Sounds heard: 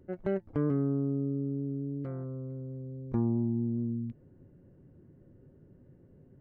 guitar, plucked string instrument, musical instrument, music